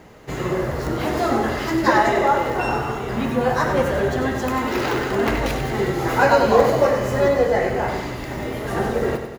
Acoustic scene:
cafe